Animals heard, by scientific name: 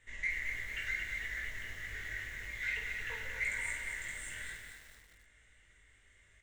Boana bischoffi, Boana faber, Boana prasina, Sphaenorhynchus surdus